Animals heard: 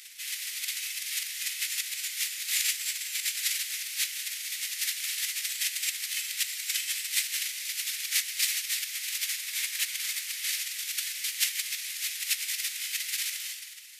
Golden-crowned Kinglet, Red-breasted Nuthatch